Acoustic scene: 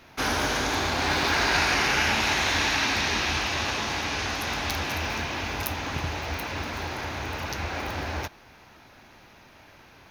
street